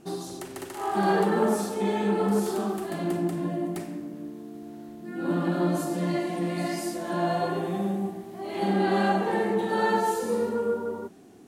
Canto monjas monasterio de Quilvo Chile
canto, Chile, Gregorian, hermanas, monasterio, monjas, quilo, singers